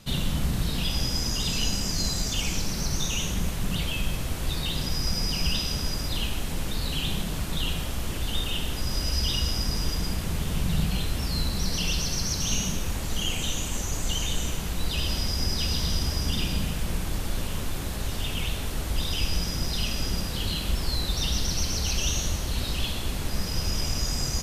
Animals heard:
Black-and-white Warbler, Black-throated Blue Warbler, Dark-eyed Junco, Red-eyed Vireo